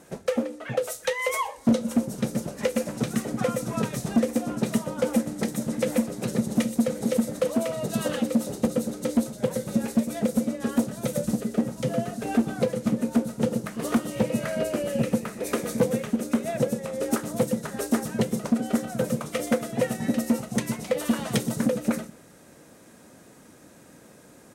Garifuna Drummers 1
Garifuna Drumming 1, Placencia, Belize
African, Belize, Caribbean, Chumba, conga, Cross-rhythm, djembe, drumming, drums, field-recording, Garifuna, hunguhungu, indigenous, loop, music, Paranda, percussion, polyrhythm, primero, Punta, rhythm, rhythmic, Segunda, sisera, syncopation, trance, tribal